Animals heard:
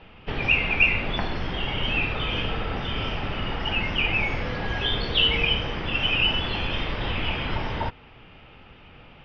Buff-throated Saltator, Undulated Tinamou